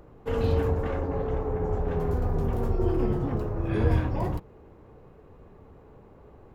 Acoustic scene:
bus